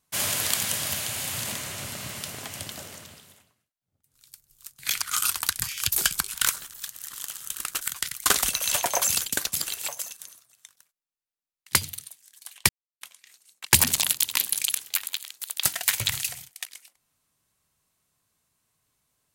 mgreel - found sounds seagulls wooden chair water and fire ice tray chipping ice mgreel
A collection of found sounds spliced and ready for the Morphagene module.
1. Seagulls
2. Squeaky Rocking Chair
3.. Putting out a fire with water
4. Twisting a plastic tray full of frozen ice
5. Chipping an Ice block with a mallet and icepick